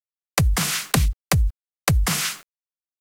80 BPM Dubstep Drum Loop
A Slower Drum Beat I Made In Fl Studio 12,
Kick, Snare, BPM, Drums, Drum, Loop, 80